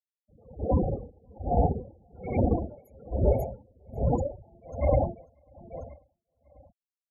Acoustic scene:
subway station